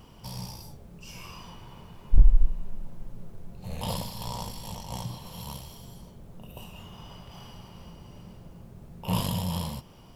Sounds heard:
breathing, respiratory sounds